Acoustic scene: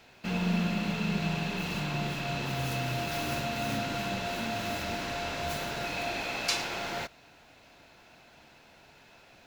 subway